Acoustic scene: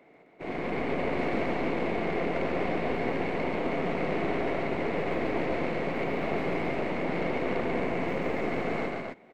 subway